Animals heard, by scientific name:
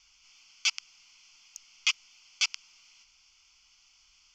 Isophya camptoxypha